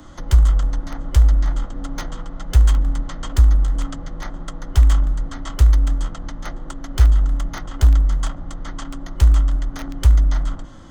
dr loop 2005011 108bpm
drum-loop drums loop 108bpm
108bpm, drum-loop, drums, loop